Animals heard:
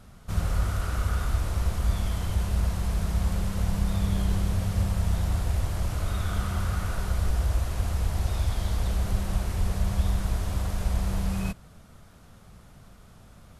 Blue Jay, unidentified bird